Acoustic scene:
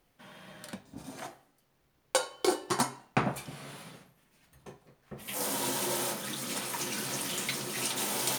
kitchen